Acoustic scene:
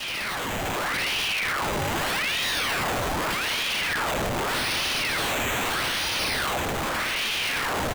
elevator